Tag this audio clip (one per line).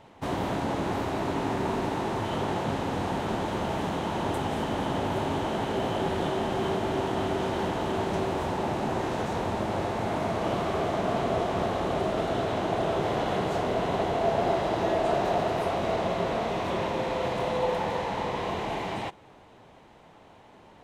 Interior
MRT
Busman
Announcements
Taiwan
AT825
DR680